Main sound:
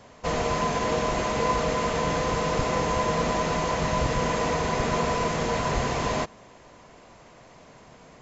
fan